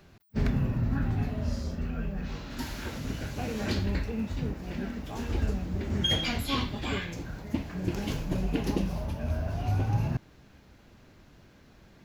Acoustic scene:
bus